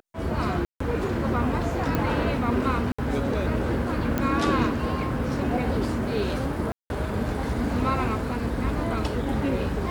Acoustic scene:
residential area